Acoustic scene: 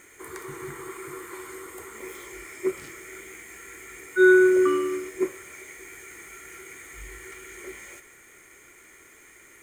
car